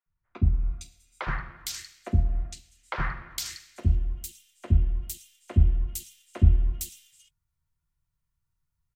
HH140 Intro Beat
A beat used for the intro of a track I made; at 140 BPM.